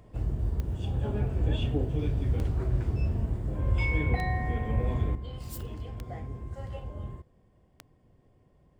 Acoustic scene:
crowded indoor